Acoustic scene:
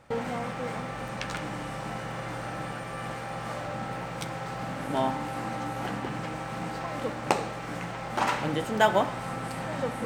cafe